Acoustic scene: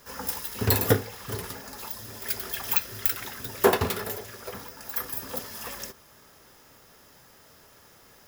kitchen